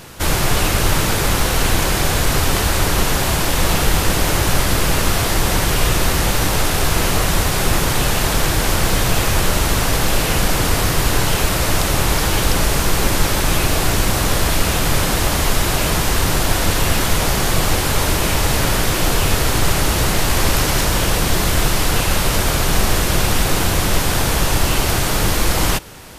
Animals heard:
Red-eyed Vireo